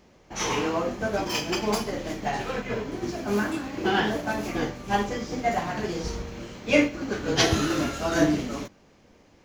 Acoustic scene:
crowded indoor